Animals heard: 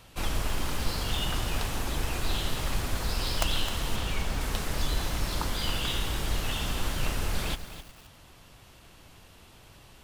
Red-eyed Vireo